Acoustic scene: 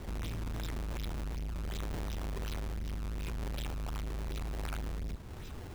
car